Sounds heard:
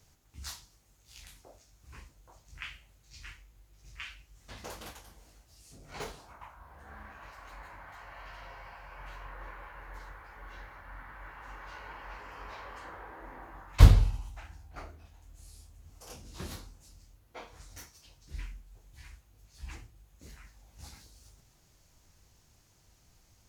footsteps, window open close